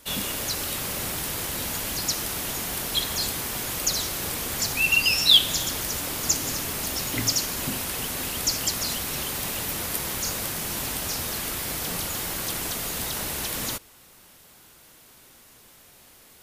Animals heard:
Red-backed Scrub-Robin